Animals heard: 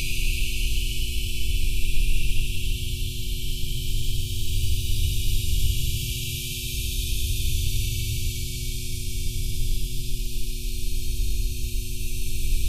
Black-throated Blue Warbler, Blue-headed Vireo, Eastern Wood pewee, Red-eyed Vireo, Veery